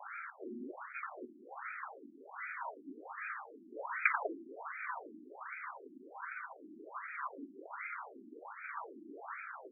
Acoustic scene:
kitchen